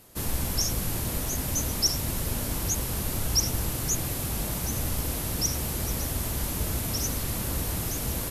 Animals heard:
White-crowned Sparrow